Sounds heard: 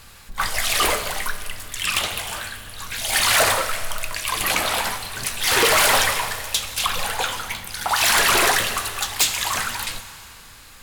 bathtub (filling or washing), domestic sounds and home sounds